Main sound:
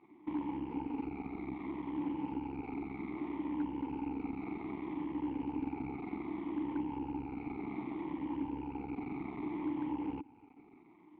fan